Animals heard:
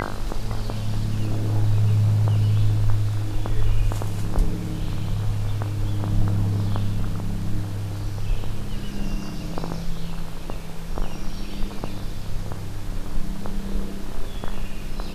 Black-throated Green Warbler, Broad-winged Hawk, Chestnut-sided Warbler, Red-eyed Vireo, Wood Thrush